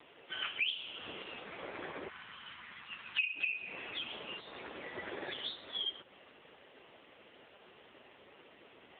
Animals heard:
Iiwi